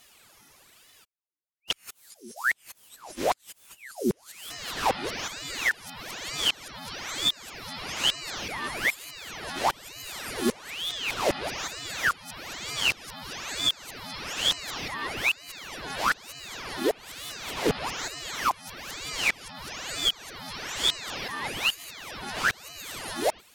cool music made by me 6
this was made by me in garageband! on tue 18 2018 :D
rock, free, music, sound, cool